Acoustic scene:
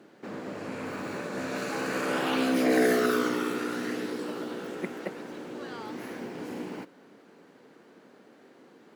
street